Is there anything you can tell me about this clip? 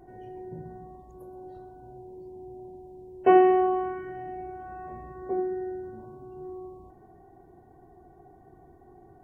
Piano Note 1
F-sharp piano.
{"fr":"Note de Piano 1","desc":"Un Fa dièse joué au piano.","tags":"piano fa diese note musique instrument"}